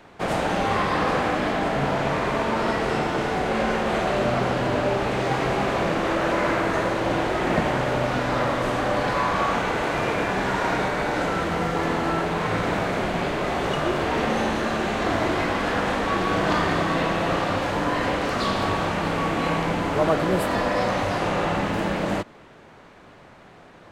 CENTRE COMERCIAL HERON CITY BARCELONA
Commercial Centre Heron City in Barcelona Catalunya
ambience, centre, commercial, kids, people, playing, shopping